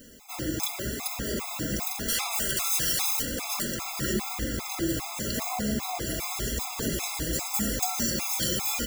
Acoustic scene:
restaurant